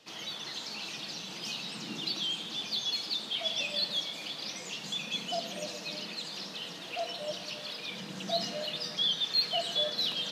Birds in the wood
lots of birds in an european wood, made out of two mono-signals from an iphone 6, some slight outdoor-reverb added, but nearly not noticable ;-)